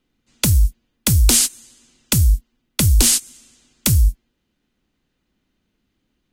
Stereo DUB
Made with user deerob mixed with Waves Platinum in ACID Pro7.0.
140BPM msec conversion = 107.14,214.29,321.43,428.57,857.14,9.333,2.333,0.583
140, ambient, beat, bpm, brostep, DnB, Drum-and-Bass, Dub, DUBSTEP, edm, glitch, house, loop, minimal, sequenced, tech, trance, trap